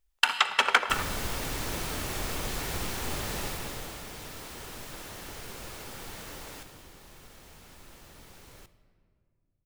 Pressing buttons plastic ones in a studio atmosphere with a Zoom H6.